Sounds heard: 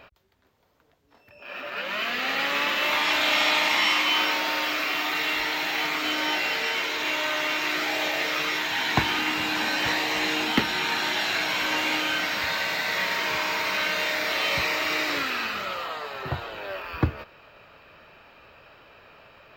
footsteps, vacuum cleaner